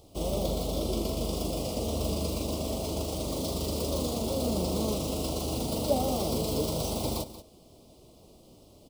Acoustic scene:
residential area